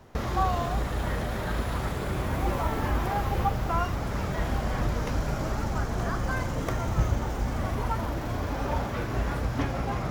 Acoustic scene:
residential area